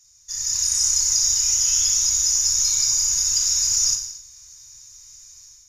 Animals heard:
Buff-throated Saltator, Goeldi's Antbird, Rufous-fronted Antthrush, Spot-winged Antshrike